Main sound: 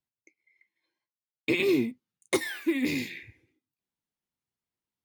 throat clearing